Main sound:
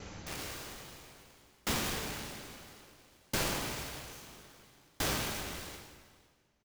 fan